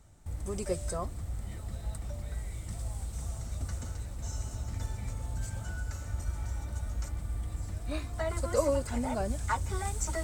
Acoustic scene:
car